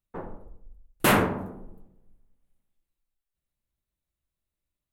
record in garage